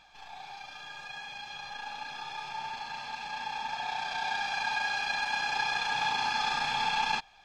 seeing the dead body and realizing that's what it is and you're going to die next
scary build.
Created with Omnisphere 2 in August 2017 using ableton for a suspense film I did Sound Design for.
delusion, imminent, imaginair, slow, thrill, dramatic, cinematic, terror, build, sinister, terrifying, movie, bogey, impending, frightful, fearing, macabre, anxious, film, suspense, threatening